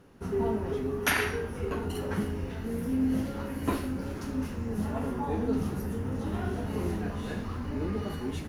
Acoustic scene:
restaurant